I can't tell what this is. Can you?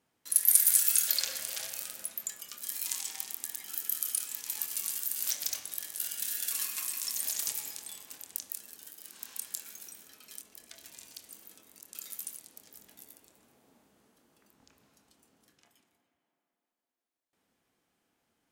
Dropped, crushed egg shells. Processed with a little reverb and delay. Very low levels!
crackle, crush, drop, eggshell, splinter